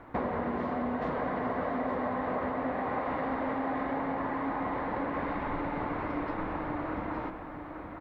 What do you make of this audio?
Train leaving station
Recorded on Marantz PMD661 with Rode NTG-2.
Platform recording of a train pulling out of an open-air station.
ambience, depart, departing, departure, field-recording, people, platform, rail, railway, railway-station, station, train, train-station